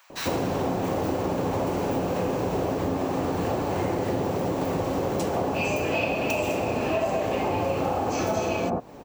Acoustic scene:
subway station